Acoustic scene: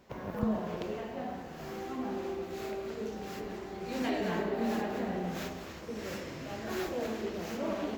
crowded indoor